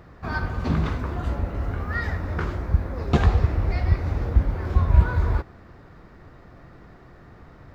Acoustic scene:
residential area